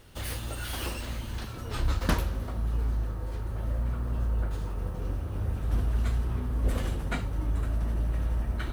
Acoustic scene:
bus